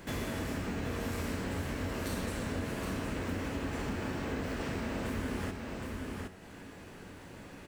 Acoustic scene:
subway station